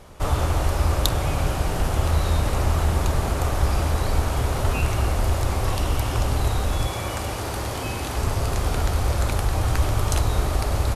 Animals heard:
Black-capped Chickadee, Wood Thrush